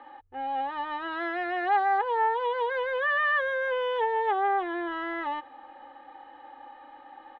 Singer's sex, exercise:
female, scales